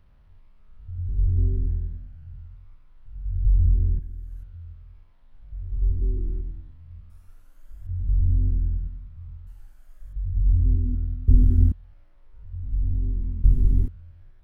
Dark industry FX
A dark droning sound, good for creating a scary ambience. Created by isolating the lower frequencies of a field recording artefact and processing with a phaser and doubling.
Original recording recorded with a Zoom H1, then processed in Edison (FL Studio's sound editing tool).